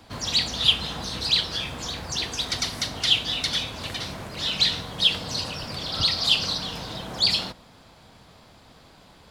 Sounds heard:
bird, wild animals, animal